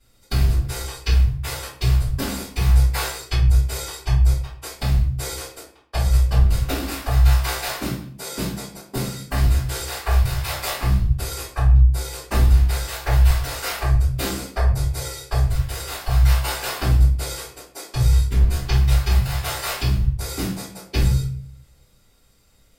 80 bpm ATTACK LOOP 2a mastered 16 bit
This is a drumloop at 80 BPM which was created using Cubase SX and the Waldorf Attack VST drumsynth.
I used the acoustic kit preset and modified some of the sounds.
Afterwards I added some compression on some sounds and mangled the
whole loop using the spectumworx plugin. This gave this loop a lofi vocoded sound.
80bpm, drumloop, lofi, phased, spectralised, vocoded